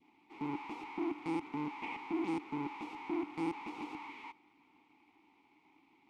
Elek Perc Loop 003 Var9 Assembled
In this recording session the Mute Synth 2 produced several glitched loops and quasi-loops. Sounded like it was trying to get this rhithm out but never managing to get it quite right.
I gave it a little hand by re-arranging one of the quasi-loops into this loop using Audacity.